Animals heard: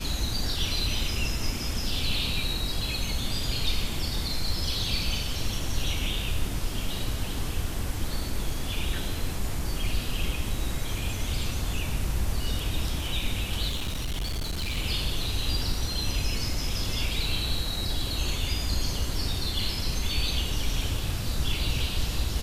Black-and-white Warbler, Eastern Wood pewee, Ovenbird, Red-eyed Vireo, Winter Wren